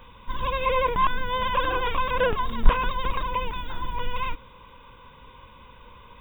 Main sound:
mosquito